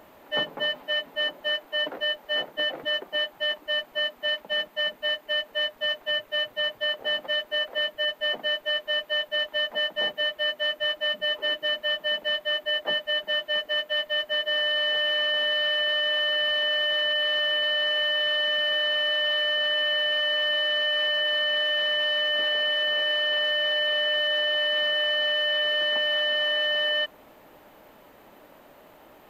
I drove my car into a wall; and recorded the proximity alert from it. I then washed it through audacity; slowed it 23%; and trimmed the edges. The result? -chilling.
A few indistinct gulps cool the atmosphere a little more. It's not the making of a corpse - but it sounds a bit like it?
Recorded late at night in my car by my home with the engine off in fog - so the sound is 'hollowed' by the atmosphere. Recorded using a Sennheiser MKE300 'shotgun' mic.
What a chilling way to go...?